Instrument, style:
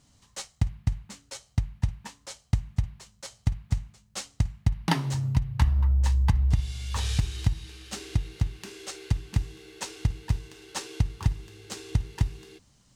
drum kit, latin